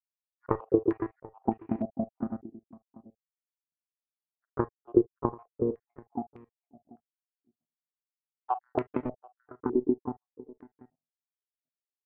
Noisy koto stereo instrument recorded with analog synthesizer. Includes notes from C2 to C6. Ready for QuickSampler.